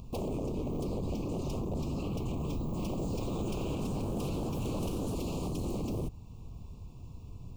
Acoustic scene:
car